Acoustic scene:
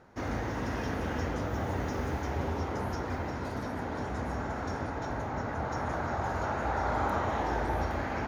street